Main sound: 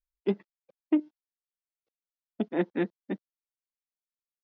laughter